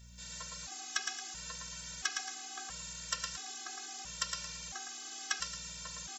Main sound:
valve